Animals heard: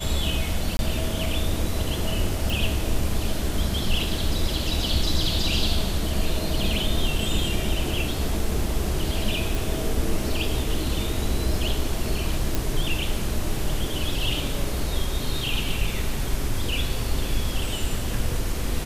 Eastern Wood pewee, Ovenbird, Red-eyed Vireo, Veery